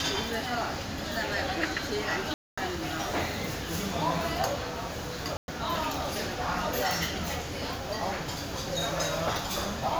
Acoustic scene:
crowded indoor